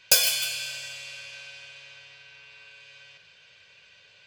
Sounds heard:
hi-hat, cymbal, percussion, musical instrument, music